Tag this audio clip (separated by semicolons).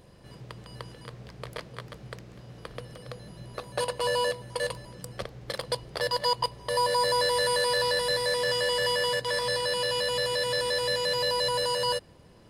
circuits; errors; machines; noises; rhythmic